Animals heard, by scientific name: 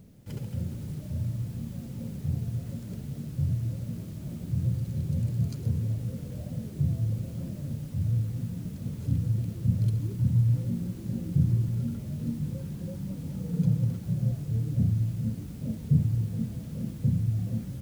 Eumodicogryllus bordigalensis